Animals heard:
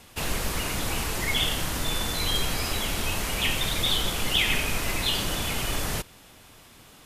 Hermit Thrush, Orange-crowned Warbler